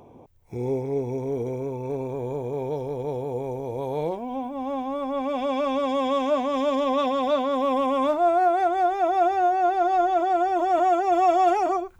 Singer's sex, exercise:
male, long tones